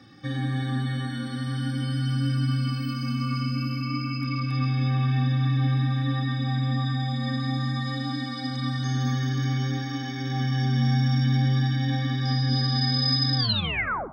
THE REAL VIRUS 06 - BELL DRONE - C4
Drone bell sound. Ambient landscape. All done on my Virus TI. Sequencing done within Cubase 5, audio editing within Wavelab 6.
ambient, bell, drone, multisample